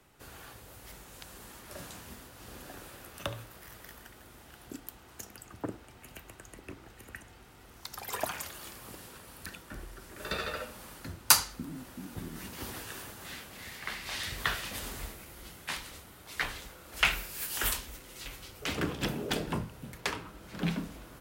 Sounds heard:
footsteps, light switch, window open close